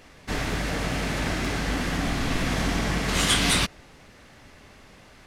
collab-20220510 Benzinera Cars Humans Nice Simple
Urban Ambience Recording in collab with La Guineueta High School, Barcelona, April-May 2022. Using a Zoom H-1 Recorder.
Simple, Humans, Nice